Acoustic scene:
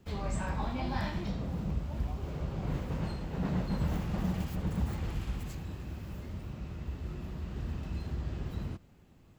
subway